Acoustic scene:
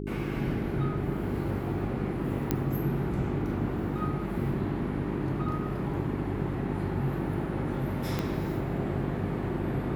elevator